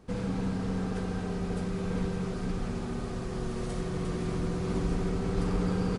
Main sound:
bus